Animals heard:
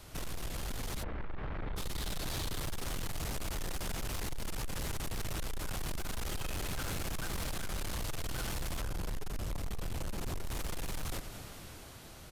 American Crow, Ovenbird